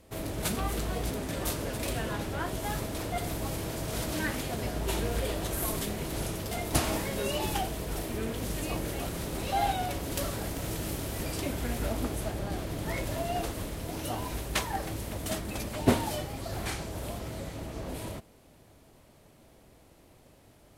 in the queue ...